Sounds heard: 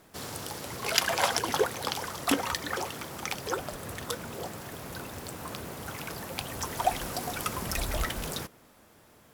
splash and splatter, liquid